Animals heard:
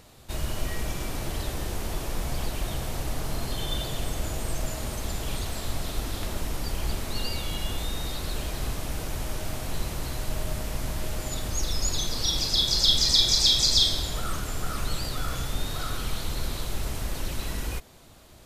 American Crow, Blackburnian Warbler, Brown Creeper, Eastern Wood pewee, Ovenbird, Red-eyed Vireo, Wood Thrush